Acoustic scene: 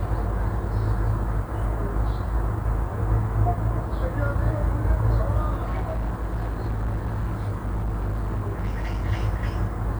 park